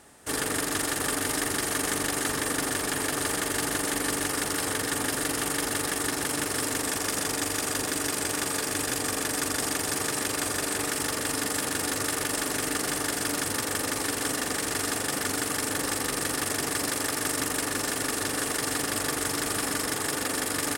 film projector 03
cinecitt, projector